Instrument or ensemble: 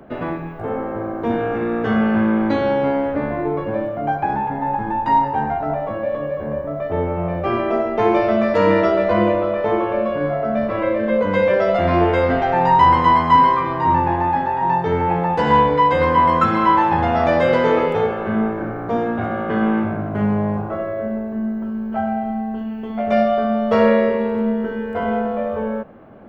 solo piano